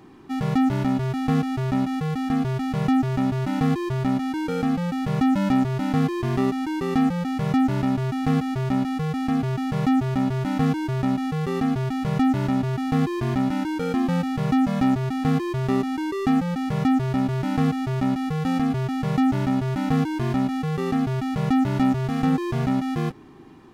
Simple fun beat for different projects.
Thank you for the effort.